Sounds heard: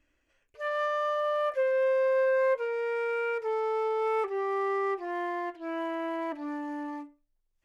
wind instrument and woodwind instrument, musical instrument, music